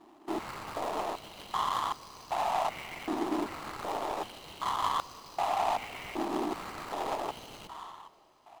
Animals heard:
Buff-throated Saltator